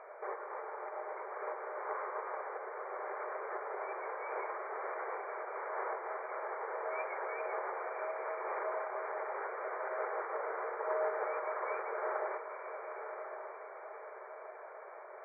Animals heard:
Black-capped Chickadee, Gray Catbird, Tufted Titmouse